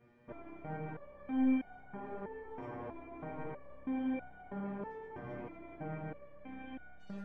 strangeportals90bmp
Vibrant pad and drones mixed in this ambient texture.Ambient texture. 90 bpm 4/4. Duration: 5 bars.
ambient, drone, synth, envirement, pad, textures